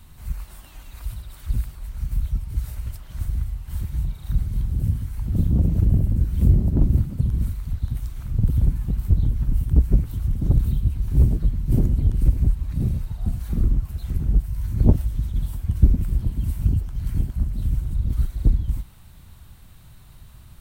Nature spring walk through a peaceful British park and the suburbs with birdsong
A raw recording from my iPhone 6s of me and my sister walking through a peaceful British park with plenty of birdsong, a little bit of wind noise, and just one car passing by.
We're first walking on a gravelly path in the park, to a pavement, and then on some grass as we make our way home.
birds, birdsong, British, field-recording, nature, park, spring, suburbs, Walk